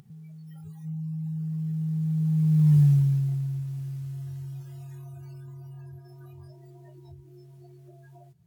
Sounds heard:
guitar, plucked string instrument, musical instrument, music